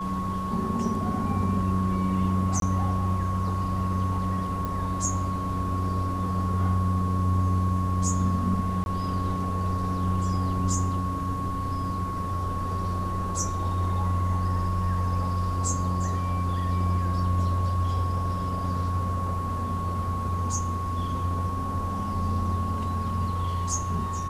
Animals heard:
Rufous-capped Warbler